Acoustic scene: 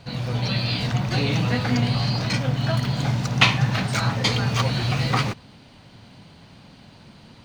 restaurant